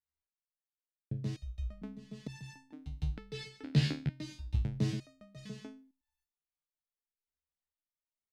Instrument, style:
drum kit, pop